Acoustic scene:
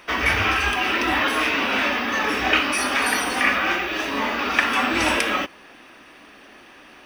restaurant